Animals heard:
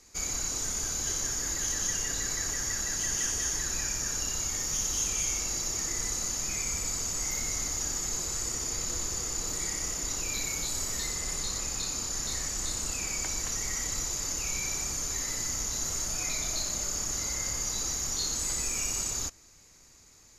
Buff-throated Woodcreeper, Hauxwell's Thrush, unidentified bird